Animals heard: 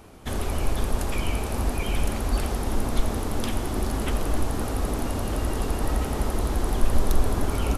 American Robin, Canada Goose, Common Grackle